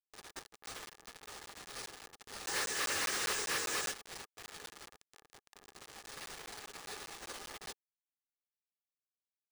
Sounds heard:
phone ringing, vacuum cleaner